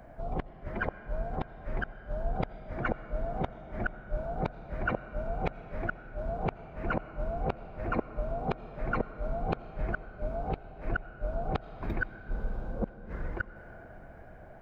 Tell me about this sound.
Windshield Wiper In Car
Windshield wipers wiping car windows. From the inside of a car, quite muffled.
Recorded with Edirol R-1 & Sennheiser e185S.
car, glass, inside, motion, muffled, rubber, sweep, sweeping, sweeps, wiper, wiping